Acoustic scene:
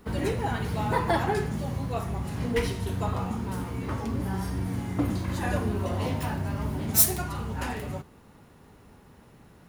restaurant